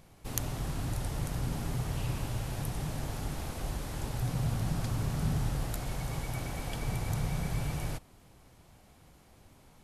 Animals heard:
Pileated Woodpecker